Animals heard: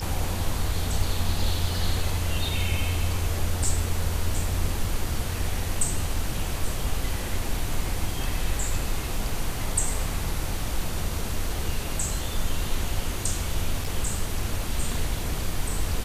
Eastern Chipmunk, Hermit Thrush, Ovenbird, Wood Thrush